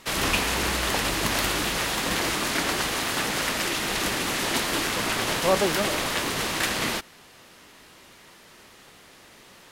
Hail storm. Recorded in Belgrade 20/6 - 2016.
Hail big as tennis balls was falling down from the sky, and made damage on cars parked on the street.
Recorded with a Zoom H1 and edited with Audacity and Reaper.